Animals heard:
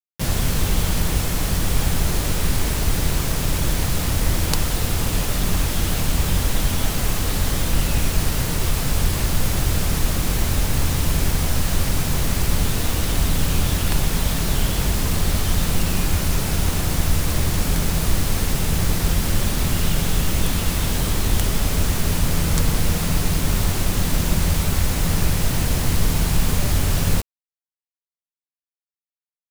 Purple Finch